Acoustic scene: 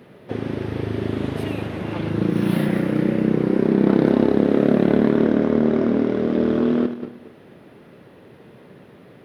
street